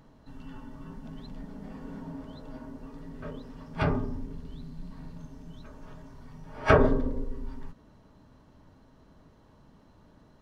A mono field recording of a barbed wire fence on a blustery day. Two cows were jostling by the fence about 50m away, occasionally making contact. Piezo contact mic > Sony PCM M10
metal, contact-mic, steel, boing, twang, wire, rattle